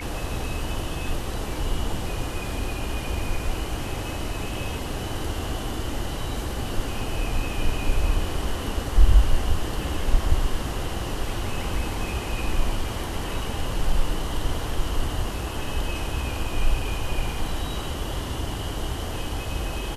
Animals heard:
Tufted Titmouse